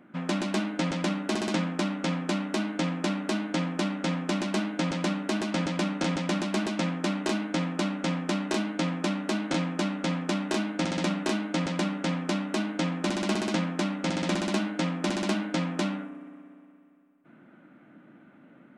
MIDI timpani piece for some heroic/menacing/comedy visual art or theatrical play.